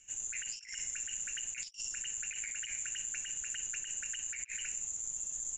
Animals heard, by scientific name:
Dendropsophus minutus, Leptodactylus podicipinus, Pithecopus azureus